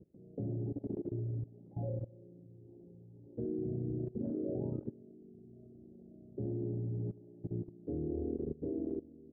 Emotional Piano 003 (D#m-80)
Emotional Piano 003 Key: D#m - BPM 80
Chord, Cinematic, Emotional, Film, Hollywood, Loop, Movie, Piano, Progression